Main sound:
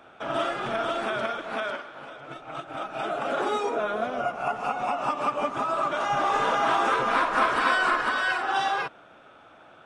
laughter